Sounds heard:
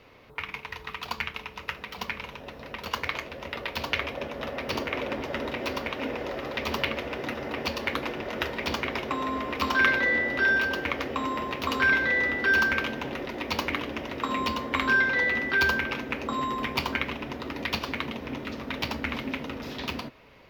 keyboard typing, phone ringing